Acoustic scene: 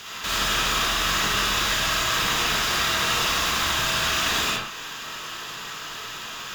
park